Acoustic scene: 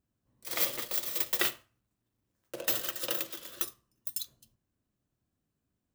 kitchen